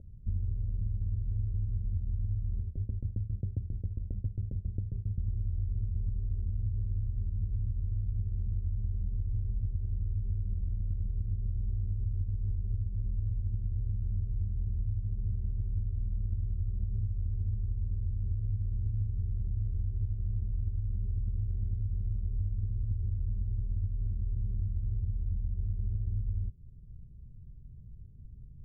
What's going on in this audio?
strange ventilation
Ventilation in a small service room, recorded inside a washing machine.
EM172-> ULN-2
bass, drone, resonance, room-tone, ventilation, washing-machine